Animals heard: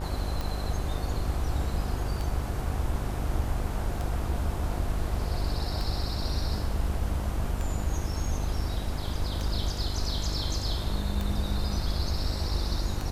Brown Creeper, Ovenbird, Pine Warbler, Winter Wren